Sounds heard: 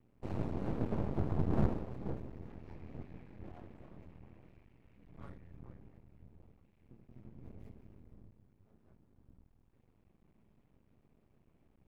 thunder, thunderstorm